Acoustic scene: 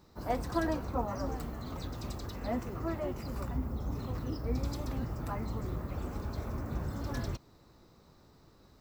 park